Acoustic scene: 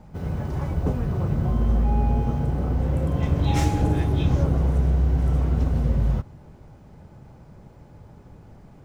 bus